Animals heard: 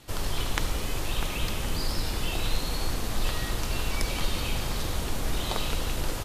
Eastern Wood pewee, Hermit Thrush, Red-eyed Vireo